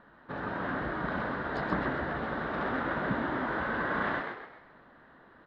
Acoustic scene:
street